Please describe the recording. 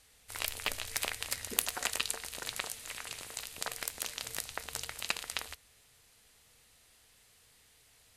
Frying an egg. Recorded using a Rode NT4 into a Sony PCM D50.
cooking, foley, food, frying, sizzling